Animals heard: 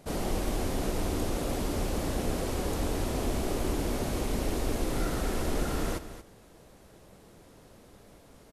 American Crow